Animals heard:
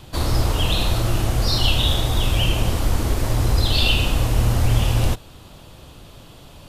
Eastern Phoebe, Red-eyed Vireo, Scarlet Tanager